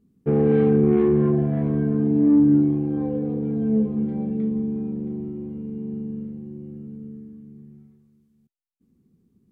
Does it sound like falling? Maybe falling into nothing.
Weird strange ambient with a sort of bounce to it.
ambient, sfx, fx, soundeffect, strange, abstract, noise, freaky, glitch, sci-fi, weird, electronic